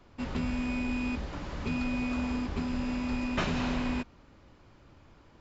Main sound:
slide rail